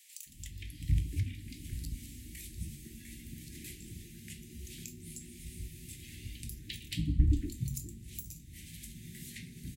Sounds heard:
door open close, footsteps, keychain